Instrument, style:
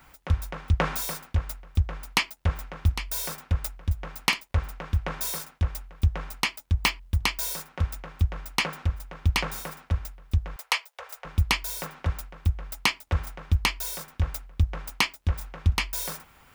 drum kit, latin